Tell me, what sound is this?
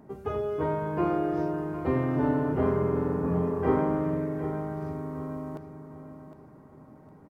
Piano Passage 2
Some snippets played while ago on old grand piano